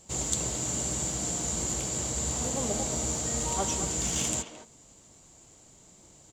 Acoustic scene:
cafe